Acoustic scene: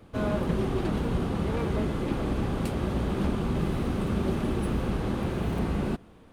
subway